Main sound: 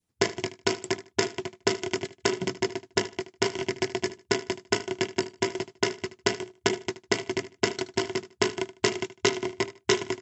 drip